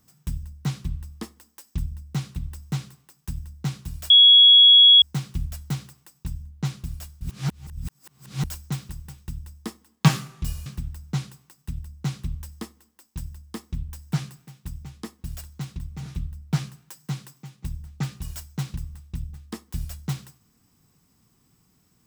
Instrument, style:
drum kit, funk